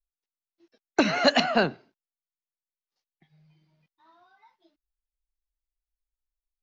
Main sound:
cough